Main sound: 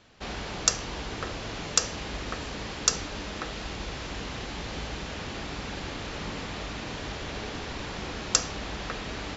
valve